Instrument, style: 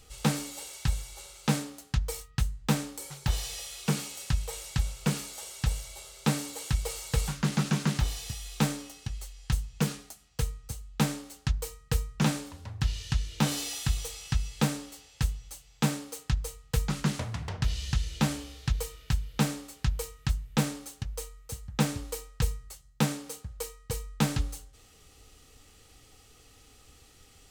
drum kit, rock